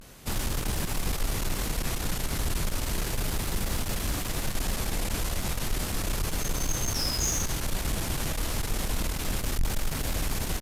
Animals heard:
Black-throated Green Warbler